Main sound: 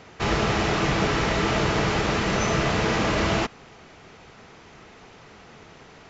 fan